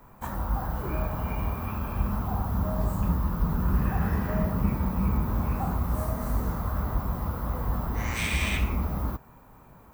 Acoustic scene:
park